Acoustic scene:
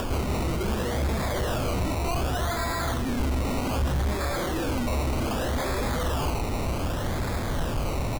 crowded indoor